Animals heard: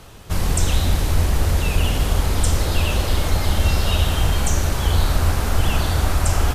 Eastern Chipmunk, Hermit Thrush, Ovenbird, Red-eyed Vireo